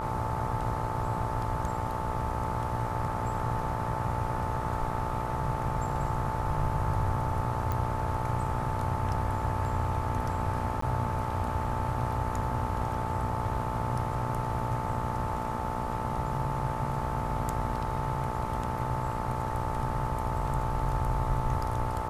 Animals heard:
unidentified bird